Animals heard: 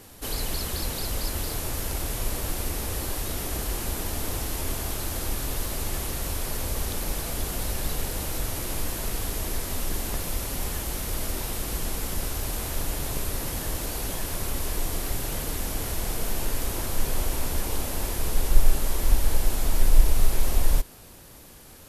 Hawaii Amakihi